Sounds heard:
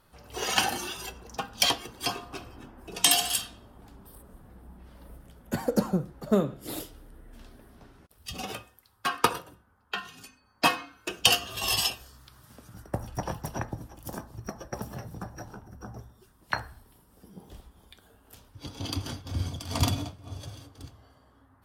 cutlery dishes